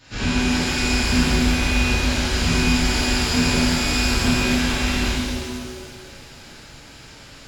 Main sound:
slide rail